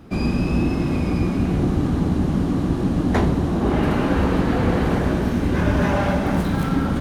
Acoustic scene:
subway